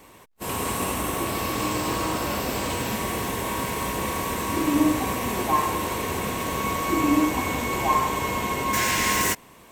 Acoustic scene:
subway